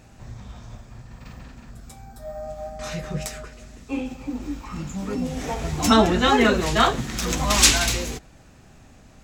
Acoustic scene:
elevator